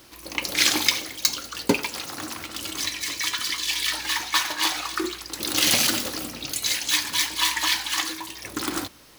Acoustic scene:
kitchen